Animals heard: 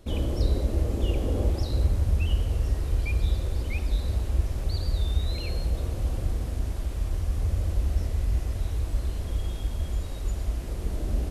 Gray Catbird, Song Sparrow